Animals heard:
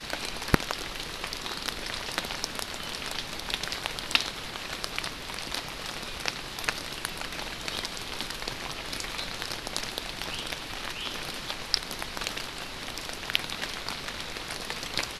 Iiwi